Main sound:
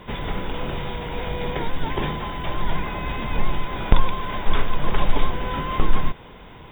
mosquito